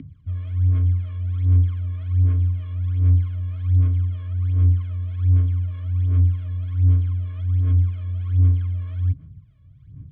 Contact recording of a Seagate 1.5TB FreeAgent external USB hard drive